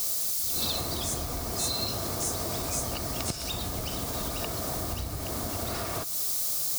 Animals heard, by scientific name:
Yoyetta repetens